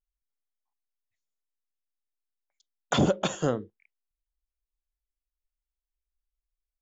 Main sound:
cough